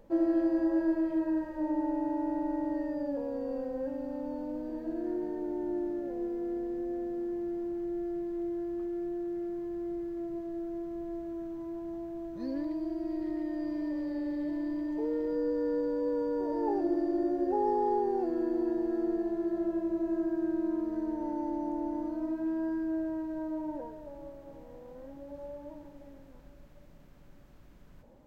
Sudet ulvovat / Wolves howling, small pack, frost snapping
Pieni lauma susia ulvoo. Välillä pakkanen naksahtaa puissa.
Paikka/Place: Suomi / Finland / Ähtäri
Aika/Date: 21.04.1994
Animals, Field-Recording, Finland, Finnish-Broadcasting-Company, Soundfx, Suomi, Susi, Tehosteet, Wild-Animals, Wildlife, Wolf, Yle, Yleisradio